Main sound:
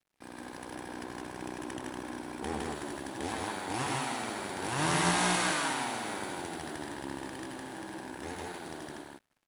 chainsaw